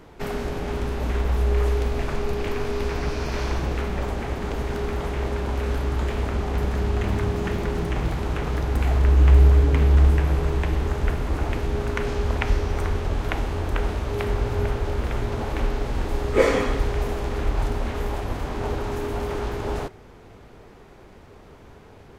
# GO Train passing Union Station Tracks Clacking